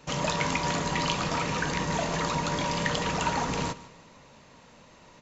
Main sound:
pump